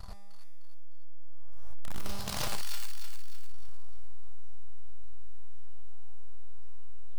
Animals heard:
Gray Catbird, Red-winged Blackbird